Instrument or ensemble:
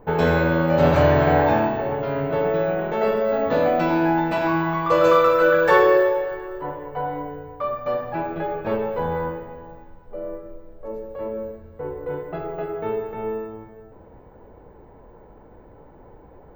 solo piano